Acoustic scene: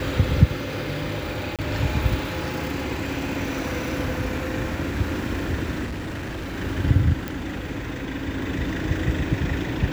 residential area